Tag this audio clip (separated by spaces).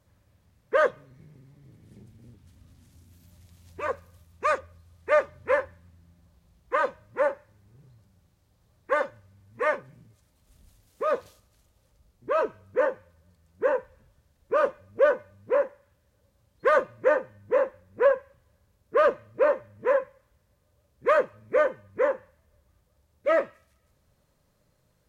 Animals Barking Dog Field-Recording Finland Finnish-Broadcasting-Company Haukku Haukkua Koira Pets Soundfx Tehosteet Yle Yleisradio